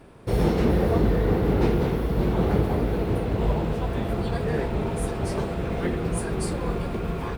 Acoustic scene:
subway